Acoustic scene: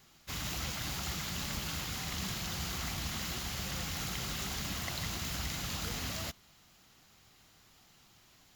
park